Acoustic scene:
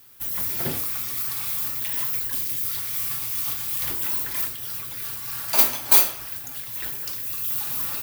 kitchen